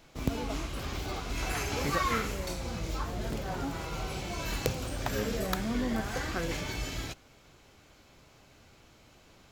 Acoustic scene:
restaurant